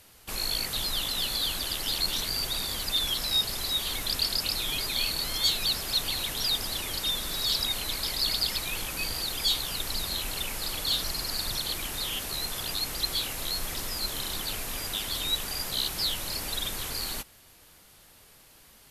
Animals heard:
Eurasian Skylark, Hawaii Amakihi